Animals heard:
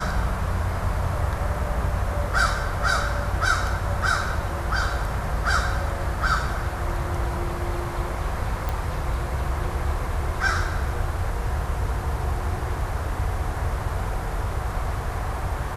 American Crow